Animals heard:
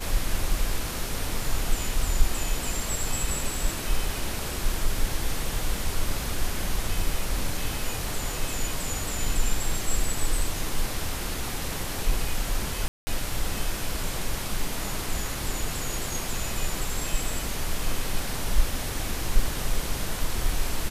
Golden-crowned Kinglet, Red-breasted Nuthatch